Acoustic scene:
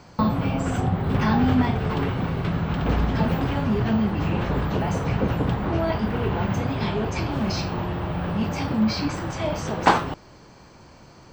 bus